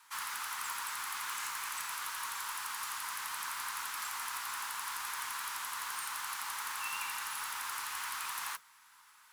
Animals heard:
Tufted Titmouse